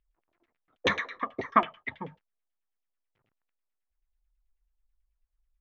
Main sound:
cough